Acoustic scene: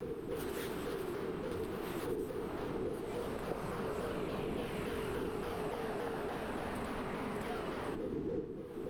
residential area